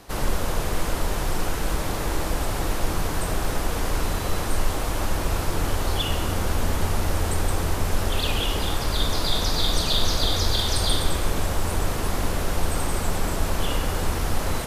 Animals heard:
Ovenbird, Red-eyed Vireo